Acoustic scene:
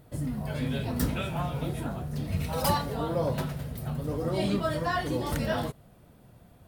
restaurant